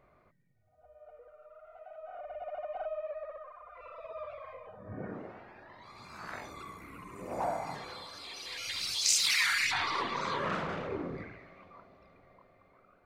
ESERBEZE Granular scape 41
16.This sample is part of the "ESERBEZE Granular scape pack 3" sample pack. 4 minutes of weird granular space ambiance. A space symphony.
drone, effect, electronic, granular, reaktor, soundscape, space